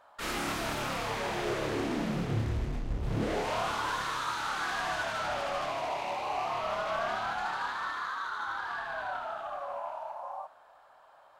awful scraping v18o
An awful scraping that disappears with a diffuse whirring sound. Special effect for movies and games.
awful, brake, dreadful, hard, metallic, noise, pitched, scrape, scratch, screech, sharp, terrible, whirr